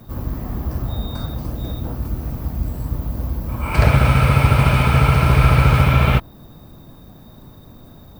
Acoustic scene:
residential area